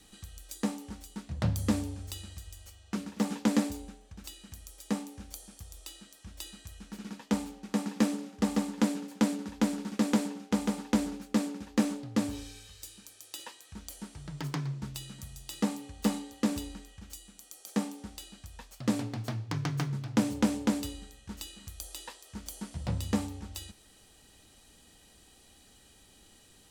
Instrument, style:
drum kit, latin